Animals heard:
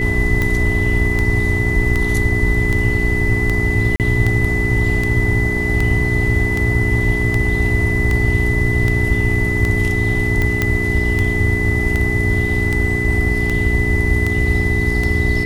Common Yellowthroat